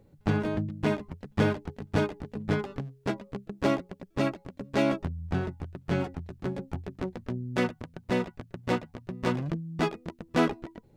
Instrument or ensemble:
acoustic guitar